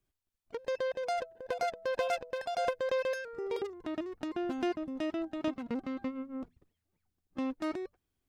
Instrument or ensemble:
acoustic guitar